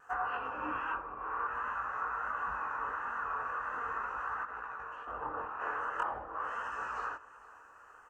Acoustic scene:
elevator